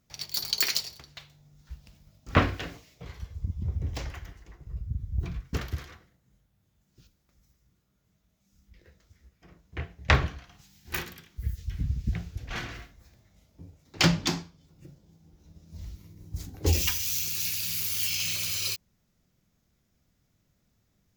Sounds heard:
door open close, keychain, running water, wardrobe drawer open close